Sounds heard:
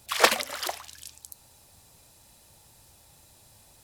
water, splash and splatter, liquid